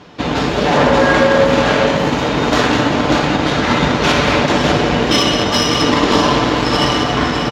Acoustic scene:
restaurant